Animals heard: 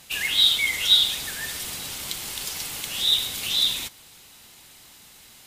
Black-collared Apalis